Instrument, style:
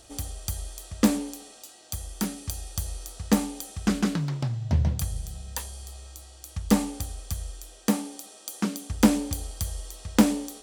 drum kit, rock